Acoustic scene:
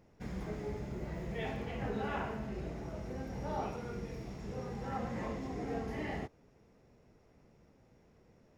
crowded indoor